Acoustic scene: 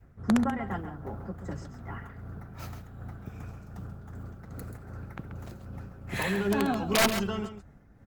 car